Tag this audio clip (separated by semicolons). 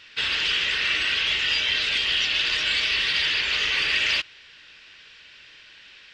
california; blackbirds; sherman-island